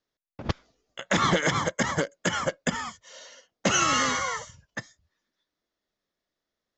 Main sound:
cough